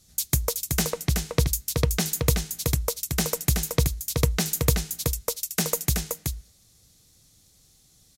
The drumloop of a never really started song.
drums, 100-bpm, loop, drum-loop